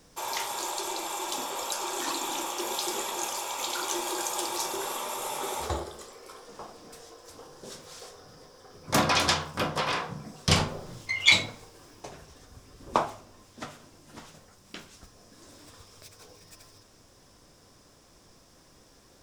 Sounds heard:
door open close, footsteps, running water